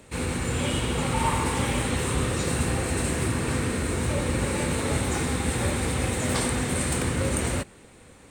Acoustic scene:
subway station